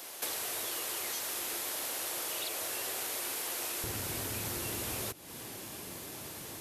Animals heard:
Hawaii Amakihi, House Finch